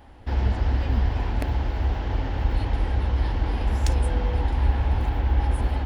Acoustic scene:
car